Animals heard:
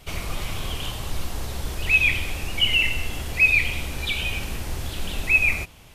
American Robin, Black-throated Green Warbler, Red-eyed Vireo